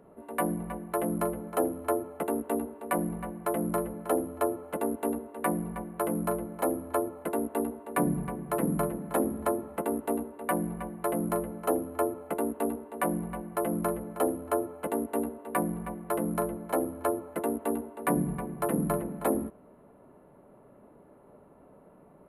An Unbreakable Glass Car!
House, Jazzy